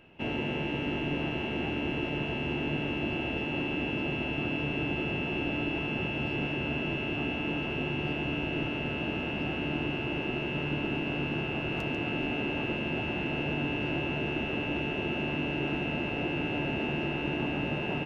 airplane-interior-volo-inflight strong
this bank contains some cabin recordings by a contact mic placed in different locations.
recorded by a DY piezo mic+ Zoom H2m
air-berlin, aircraft, airplane, berlin, cabin-noise, contact, field-recordings, flight, jet, jet-engine, mono, piezo, transportation